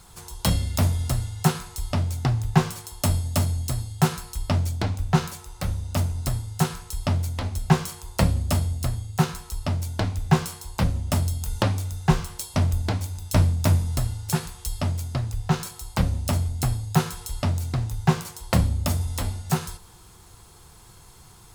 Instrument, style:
drum kit, latin